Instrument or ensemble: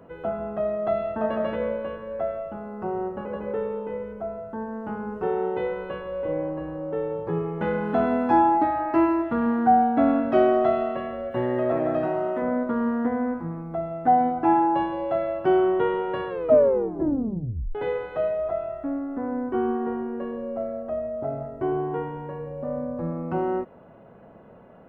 solo piano